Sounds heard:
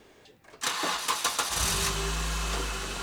engine starting, engine